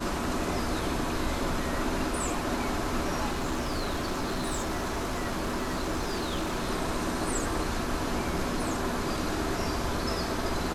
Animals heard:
Rufous-collared Sparrow, Yellow-backed Oriole, unidentified bird